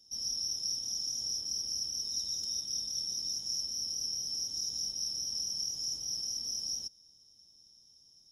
Recorded early September 2016, midnight, Kashiwa, Japan. Equipment: Zoom H2N on MS stereo mode.
ambience, ambient, bugs, cicadas, crickets, field-recording, japan, late-summer, nature, night, quiet, town, traffic, village, walk